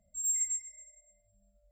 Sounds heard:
squeak